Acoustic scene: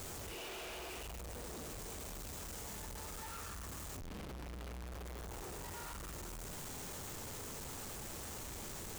elevator